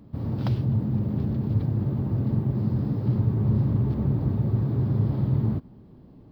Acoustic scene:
car